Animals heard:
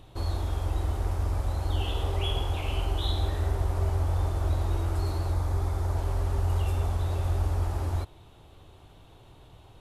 Eastern Wood-Pewee, Scarlet Tanager